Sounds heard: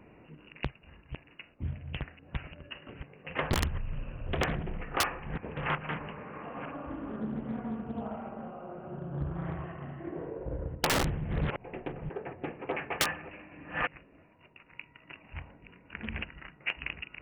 door open close, keychain